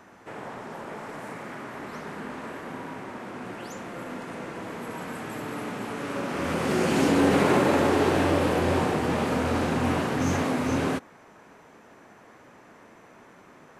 120308 Manhattan59th02
Mid-range field recording taken on the corner of 59th St. and Columbus Ave. in Manhattan, New York.
The recording was made on a Saturday morning at about 6 AM and features flowing traffic with diverse cars, trucks and buses. Not many people are about at this hour, making for a nice, neutral backdrop for urban scenes.
A large dumpster truck passes the observer in the middle of the recording.
Recording conducted with a Zoom H2, mics set to 90° dispersion.
close-range, city, car, field-recording, truck, New-York, busy, street, traffic, ambience, ambient, noisy, morning, cars, noise, NY